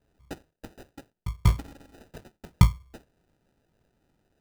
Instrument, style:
drum kit, rock